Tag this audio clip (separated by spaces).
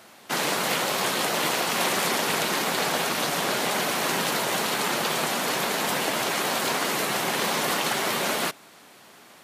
lightning rain nature thunderstorm weather thunder storm thunder-storm